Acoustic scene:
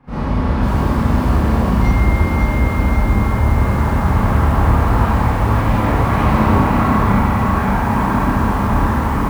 street